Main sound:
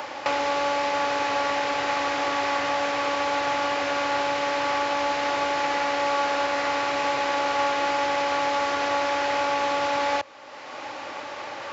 fan